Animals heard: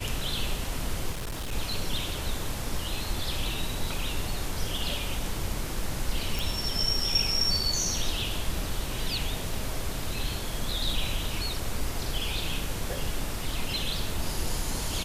Black-throated Green Warbler, Eastern Wood pewee, Red Squirrel, Red-eyed Vireo